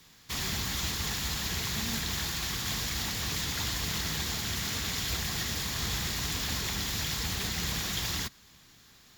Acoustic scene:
park